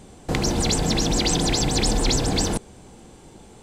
mono field recording made using a homemade mic
in a machine shop, sounds like filename